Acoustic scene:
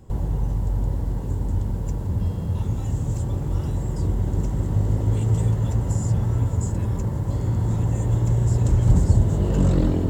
car